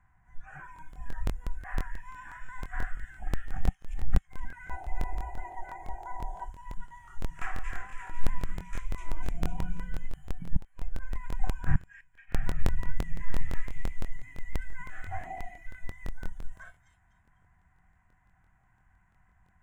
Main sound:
mosquito